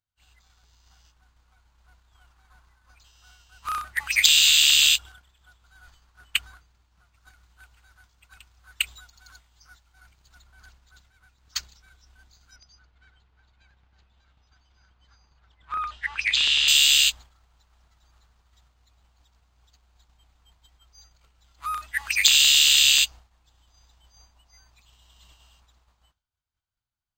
Red Wing Blackbird call
Red Wing Blackbird on Pennsylvania Farm - sat on top of Game Camera so the sound was clear - can also hear Geese Flying over and short Chirps of Blackbird
bird, Blackbird, Red-wing-blackbird